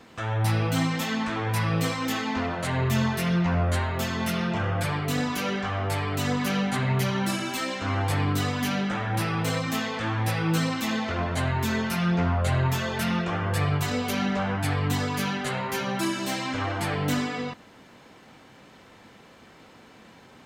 Music Loop 110bpm